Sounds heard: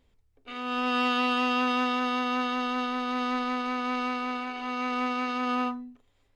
bowed string instrument, musical instrument, music